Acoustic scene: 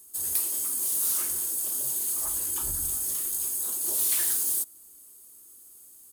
restroom